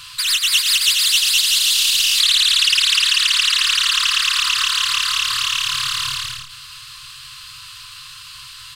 Sounds like a Chidori from the anime naruto, but then the retro version of it.
Thank you for the effort.